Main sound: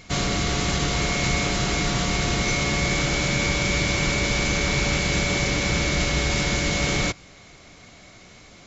pump